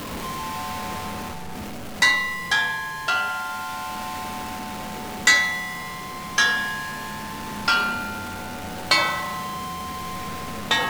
Tapping metal heavy ringing
Tapping heavy metal object. Ringing sound
Industrial, Metal, Metallic, Metalwork